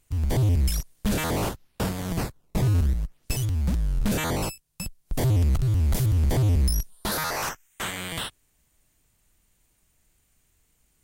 LSDJ drumloop slow game boy CPU
Akin to underclocking the game boy
drumloop, lsdj, nintendo, slow